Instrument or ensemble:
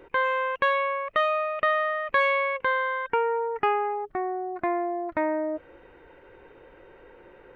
electric guitar